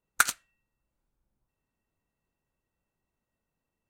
Metal Clang sound
Sound of a stamp being released from its locked position. Recorded in stereo with a TASCAM DR-100MKII.
clang, clank, metal, metallic, ting